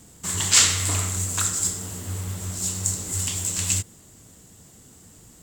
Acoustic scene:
restroom